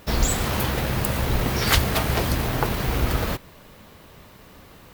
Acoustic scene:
park